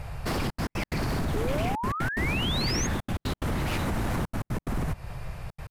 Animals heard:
Black-headed Grosbeak, Hermit Thrush, Orange-crowned Warbler